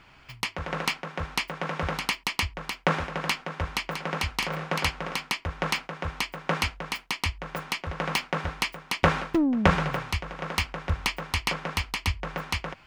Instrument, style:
drum kit, neworleans